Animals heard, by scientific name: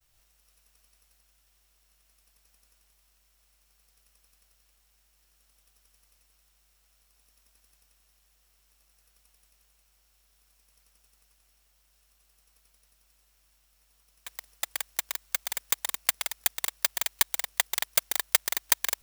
Barbitistes kaltenbachi